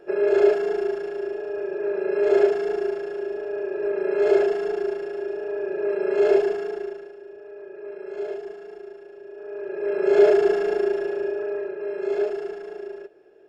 Oscillating electronic machine
Hand created from synths and layering. Enjoy!
alert, alien, electronic, machine, sci-fi, signal, sound-design